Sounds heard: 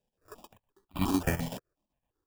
guitar, plucked string instrument, musical instrument, music